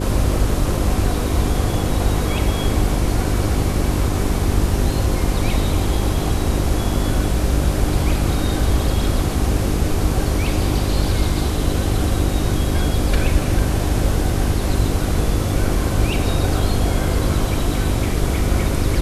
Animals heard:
Great Crested Flycatcher